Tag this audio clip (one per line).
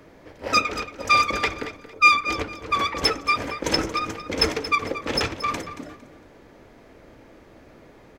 valve
spring
extend
industrial
mechanism
trap
woodworking
loaded
clack
furniture
mechanical
click
contraption
steampunk
conception
object
curious
spring-loaded
click-clack